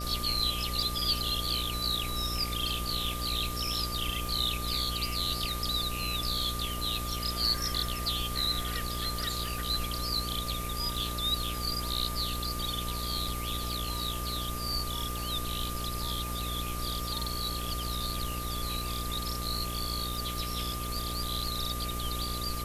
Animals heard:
Erckel's Francolin, Eurasian Skylark